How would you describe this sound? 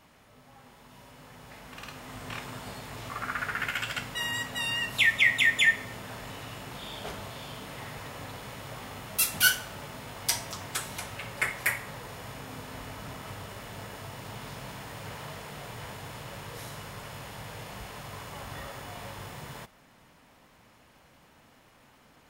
Birds Atmosphere Thailand 2012
thailand, ambience, birds, atmosphere